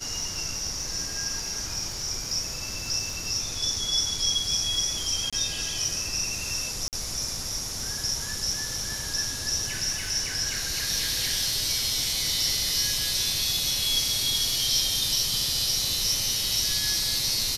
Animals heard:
Amazonian Grosbeak, Little Tinamou, Plain-winged Antshrike, Solitary Black Cacique, Thrush-like Wren, unidentified bird